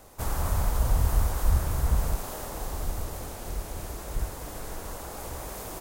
Desert wind whispering through the spinifex!
Recorded during the daytime at a sacred site on Warlpiri country.
MS stereo with sennheisser mics.
This recording is as it came No equalisation.
I have another version available that i have "cleaned up" with some EQ available here...
Enjoy